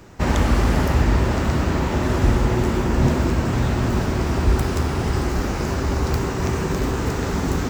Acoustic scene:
residential area